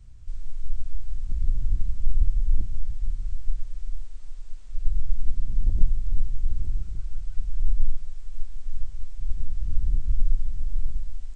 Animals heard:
Band-rumped Storm-Petrel